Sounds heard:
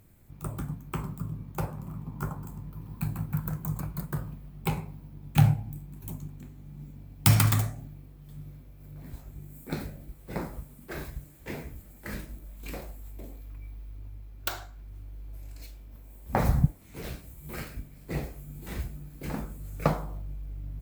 footsteps, keyboard typing, light switch